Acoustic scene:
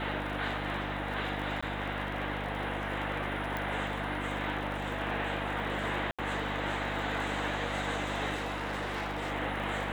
elevator